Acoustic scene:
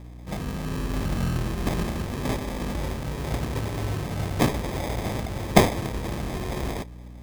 street